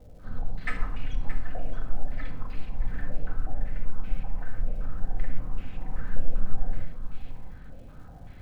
Recorded with Sony PCM-D50 in June 2014 on the cableway in the Carpathians, Ukraine.